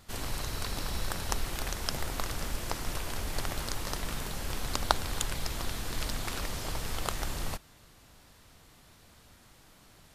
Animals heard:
Pine Warbler